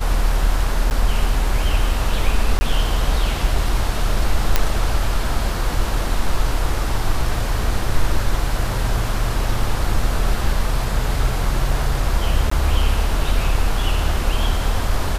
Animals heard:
Scarlet Tanager